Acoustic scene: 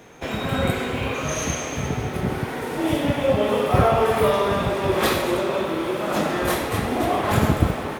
subway station